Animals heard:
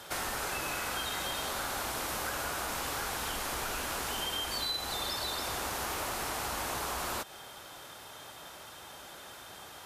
Hermit Thrush